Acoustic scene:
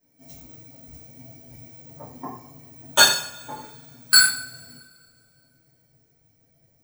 kitchen